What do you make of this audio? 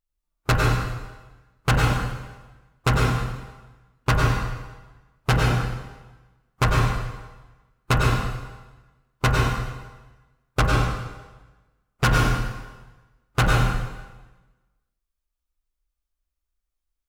Hitting wood against floor
hitting a longboard against the floor